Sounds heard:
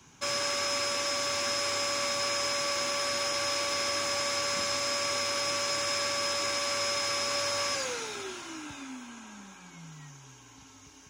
toilet flushing, vacuum cleaner